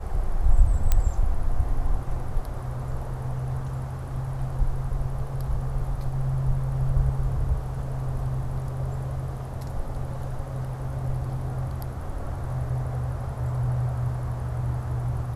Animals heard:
Golden-crowned Kinglet